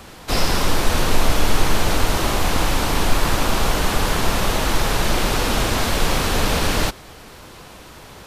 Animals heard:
Black-capped Chickadee, Black-throated Green Warbler